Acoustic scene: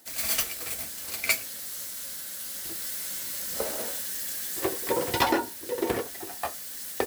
kitchen